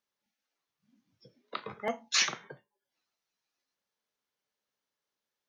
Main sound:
sneeze